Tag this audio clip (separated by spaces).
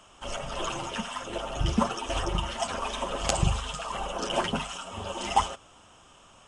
ambient field-recording movie-sound pipe sound-effect water water-spring water-tank